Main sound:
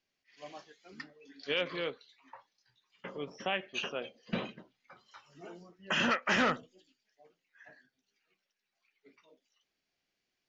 cough